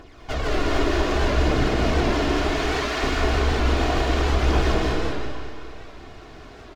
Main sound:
fan